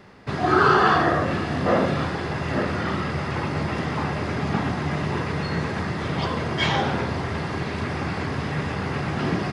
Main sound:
crying